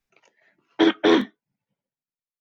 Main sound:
throat clearing